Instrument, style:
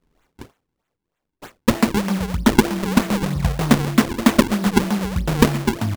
drum kit, rock